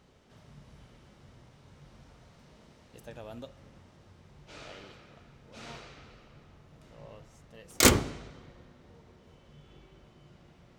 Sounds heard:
motor vehicle (road), vehicle